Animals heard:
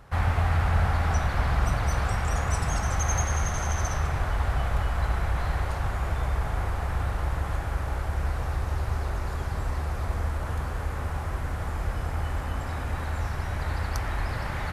Common Yellowthroat